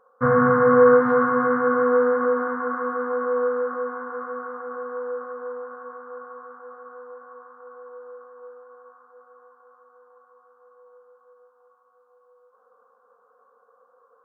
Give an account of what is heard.
evil space
Crated with some plugins. Tone C3